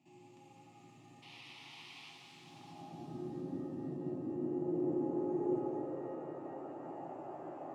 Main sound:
valve